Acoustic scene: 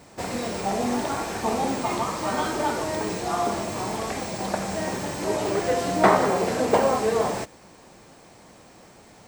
cafe